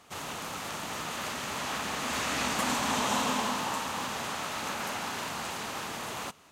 City night rain stereo 2
city, field-recording, nature, rain, storm, weather